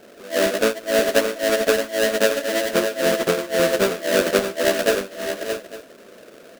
Created with a miniKorg for the Dutch Holly song Outlaw (Makin' the Scene)